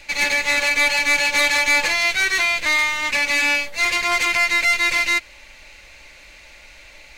I recorded this on Audacity, it's me playing my violin. Thought somebody might like it.